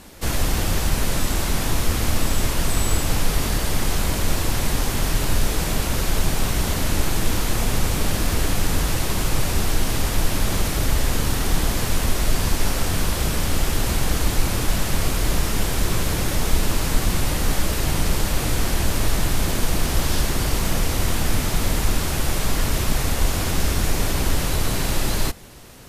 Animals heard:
Golden-crowned Kinglet, Yellow-rumped Warbler